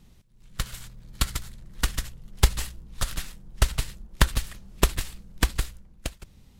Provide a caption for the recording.
Toro Corriendo
a bull running in the grass